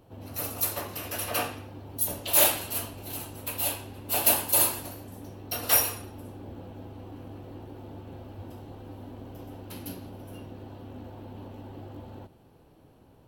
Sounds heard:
cutlery dishes, microwave